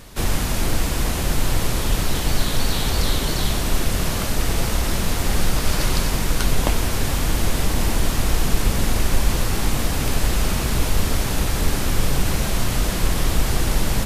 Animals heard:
Ovenbird